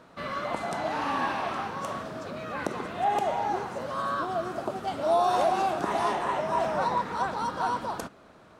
Ueno Park Tokyo-Baseball Warm Up
The very strange sounds and cries made by a Japanese baseball team warming up. Recording made in Ueno Park, Tokyo, Japan.
Mini-disc, A/D, sound forge process.
weird, glove, shout, strange, yell, field, sports, Baseball, ball, odd, Ueno, team, warm-up, weird-japan, Japan, field-recording, cries, Ueno-park, bat, athletic, game, baseball-practice, scream, practice, Nippon, cry, Japanese, Tokyo, sport, athlete